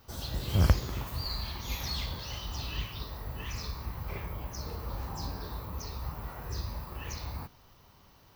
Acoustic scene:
park